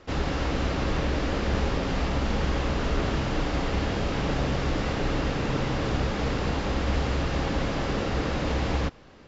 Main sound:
fan